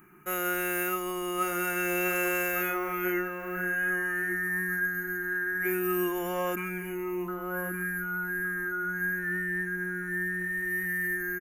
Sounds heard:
singing, human voice